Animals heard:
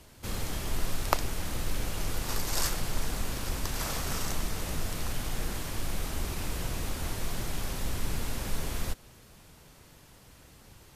Hermit Thrush